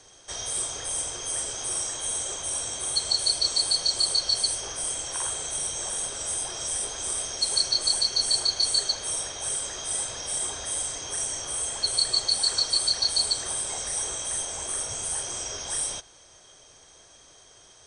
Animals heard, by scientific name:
Leptodactylus notoaktites, Phyllomedusa distincta